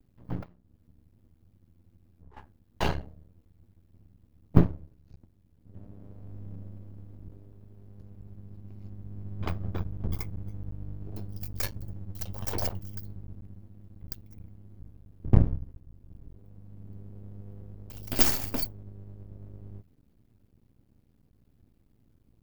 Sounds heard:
cutlery dishes, microwave